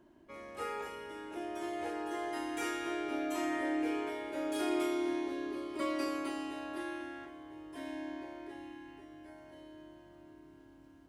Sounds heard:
harp, musical instrument, music